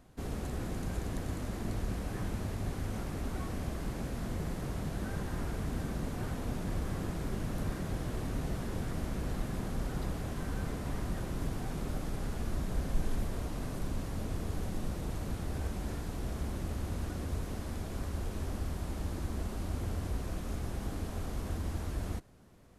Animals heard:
Canada Goose